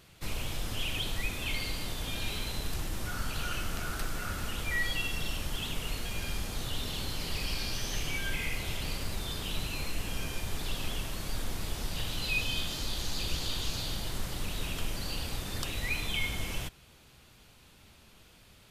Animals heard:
American Crow, Black-throated Blue Warbler, Blue Jay, Eastern Wood pewee, Ovenbird, Red-eyed Vireo, Wood Thrush